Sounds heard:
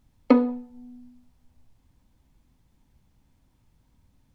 bowed string instrument, musical instrument, music